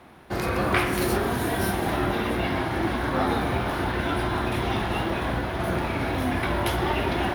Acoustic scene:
crowded indoor